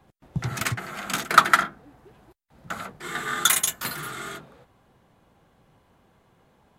Sound Description: Put money in a parking ticket machine and printing a parking ticket
Recording Device: Zoom H2next with xy-capsule
Location: Universität zu Köln, Humanwissenschaftliche Fakultät, Herbert-Lewin-Str.
Lat: 50,9345
Lon: 6,9219
Recorded by: Sandra and edited by: Sandra and Andreas